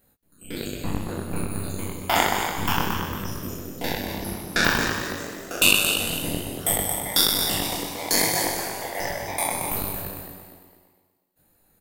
Granulated and comb filtered metallic hit
comb, grain, metal, resonant